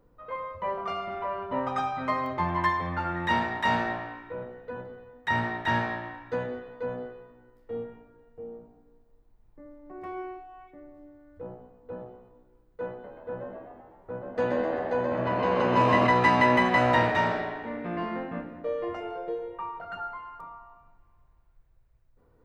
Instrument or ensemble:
solo piano